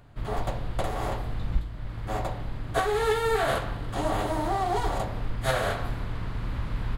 Embankment - Standing on pier: squeezing bridge
ambiance, ambience, ambient, atmosphere, background-sound, city, field-recording, general-noise, london, soundscape